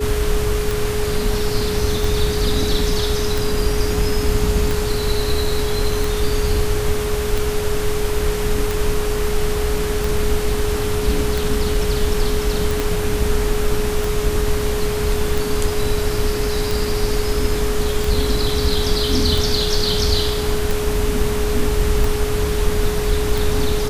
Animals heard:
Ovenbird, Winter Wren